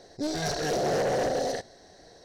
i made this in audiacity...it just me with some effects. hope you like..enjoy